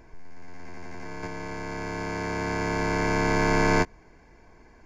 spongeous-buildup
Digital garbage, looped, gets louder.